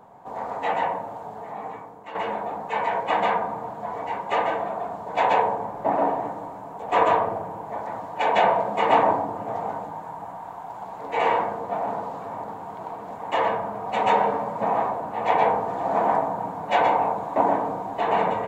GGB A0226 tower NEN
Contact mic recording of the Golden Gate Bridge in San Francisco, CA, USA from the north surface of the east leg of the north tower. Recorded October 18, 2009 using a Sony PCM-D50 recorder with Schertler DYN-E-SET wired mic.
bridge, cable, contact, contact-mic, contact-microphone, DYN-E-SET, field-recording, Golden-Gate-Bridge, metal, microphone, Schertler, Sony-PCM-D50, steel, steel-plate, wikiGong